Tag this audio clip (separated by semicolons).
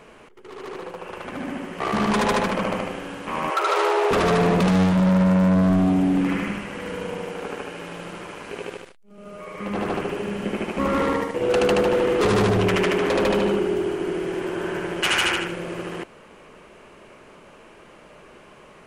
guitar; lo-fi; loud; noise